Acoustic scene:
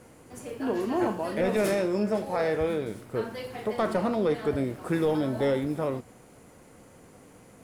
crowded indoor